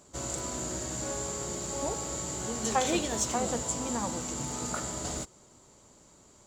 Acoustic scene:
cafe